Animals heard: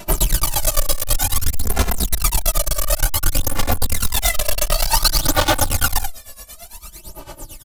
Mourning Warbler, Wood Thrush